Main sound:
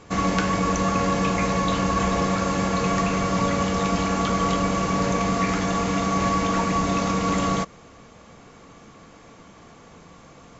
pump